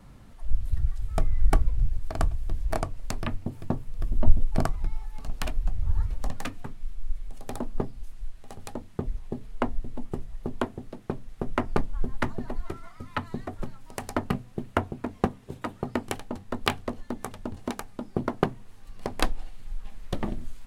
WoodDesk rithm
percussion on a wood desk